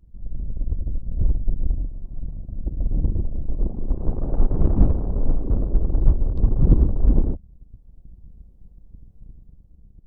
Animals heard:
Hawaii Amakihi